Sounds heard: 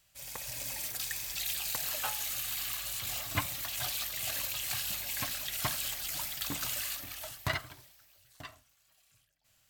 sink (filling or washing), water tap and faucet, domestic sounds and home sounds